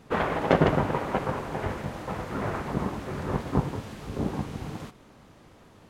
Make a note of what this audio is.
I was recording sounds of a summer storm from inside a garage with the garage doors open. As it happens, two very close lightning strikes hit trees across the street from me as I was recording. This file was recorded using 2 Rode NT2a microphones in XY configuration. A Sound Devices 744t recorder with high pass filter and limiter engaged. No processing was done to the recording.